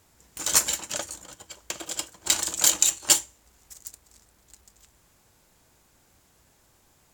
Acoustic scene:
kitchen